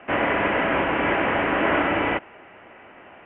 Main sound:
fan